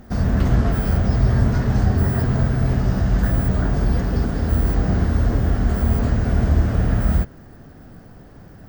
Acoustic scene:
bus